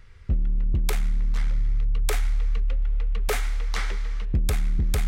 Distorto Drums 01